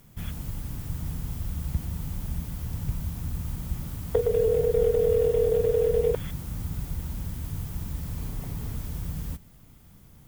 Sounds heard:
telephone, alarm